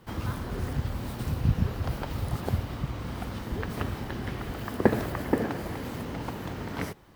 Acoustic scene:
residential area